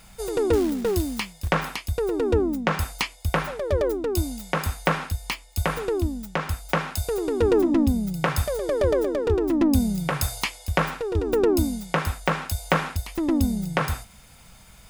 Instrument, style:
drum kit, latin